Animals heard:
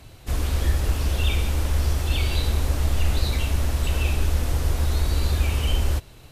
Hermit Thrush, Red-eyed Vireo